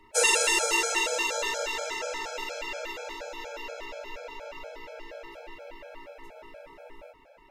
Ride cymbal from my friends neglected kit.
drums, live, percussion